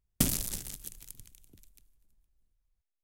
Stretch noise with percussive envelope
I stretched out a dried up elastic band en gave it a percussive envelope. Interesting for Convolution techniques.